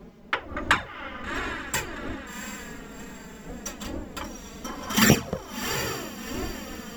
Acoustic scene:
kitchen